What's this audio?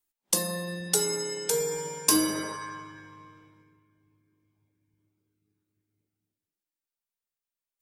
Westminster Quarters, Part 4 of 5
Plastic pen striking sequence of four rods from this set of grandfather clock chimes:
Roughly corresponds to C5, G#4, A#4, D#4 in scientific pitch notation, which is a key-shifted rendition of the fourth grouping from the Westminster Quarters:
big-ben, cambridge-quarters, chime, chimes, chiming, clock, clockwork, grandfather, grandfather-clock, hour, music, strike, time, tune, westminster, westminster-chimes, westminster-quarters